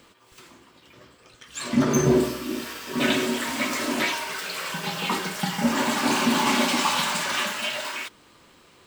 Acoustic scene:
restroom